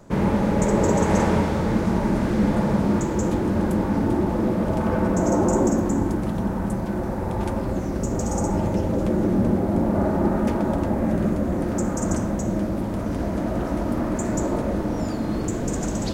City garden in the rain
Sunday morning in the garden. The rain comes and goes, you can hear different birds, traffic passing and a plane flies over.
Olympus LS-5, internal mics, deadcat
aeroplane, ambience, birds, city, field-recording, garden, plane, rain, traffic